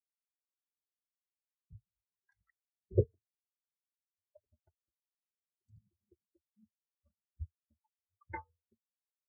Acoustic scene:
kitchen